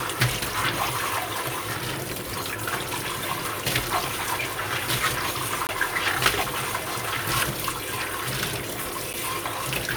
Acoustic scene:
kitchen